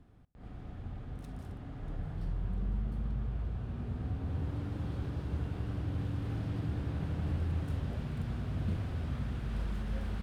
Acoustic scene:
bus